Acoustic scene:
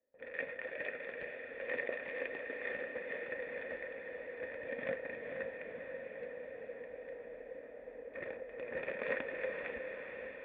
kitchen